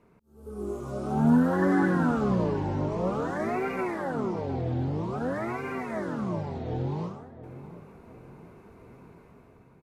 Alien Siren
This is a light wave pad on FL Studio 9 (demo) that I warped and tinkered with until I got it to sound like this.